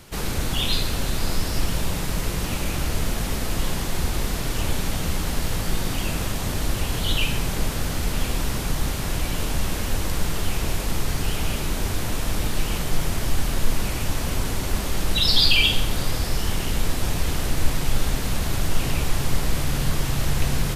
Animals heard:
Black-throated Blue Warbler, Red-eyed Vireo